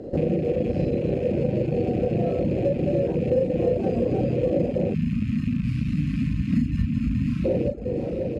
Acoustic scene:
subway